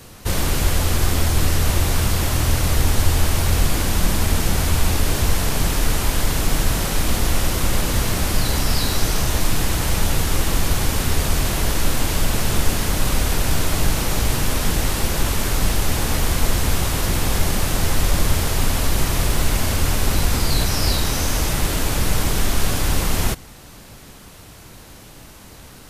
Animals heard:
Black-throated Blue Warbler